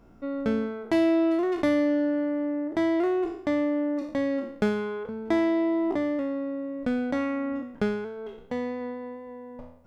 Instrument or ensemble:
acoustic guitar